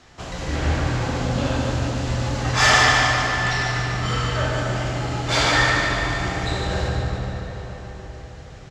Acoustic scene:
restaurant